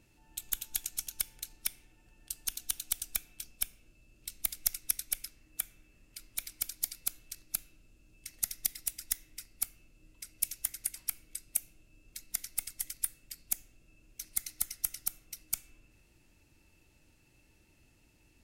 Edwards Hands
A snapping jolly scissor who is just trying to make it in the world. One snipping job at a time.